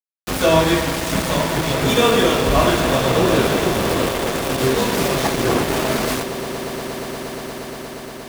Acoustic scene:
cafe